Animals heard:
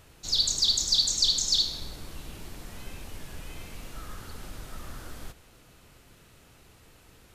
American Crow, Ovenbird, Red-breasted Nuthatch